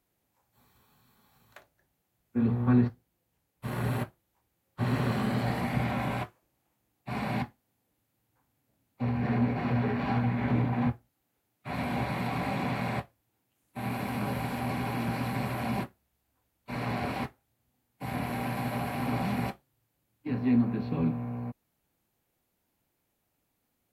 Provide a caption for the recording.
Sonido característico presente al intentar sintonizar una radio en una emisora.